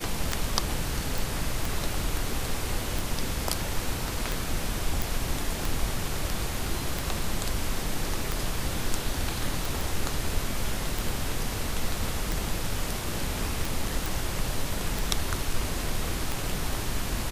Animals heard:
Ovenbird